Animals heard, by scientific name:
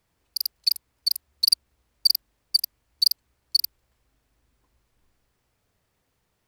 Gryllus bimaculatus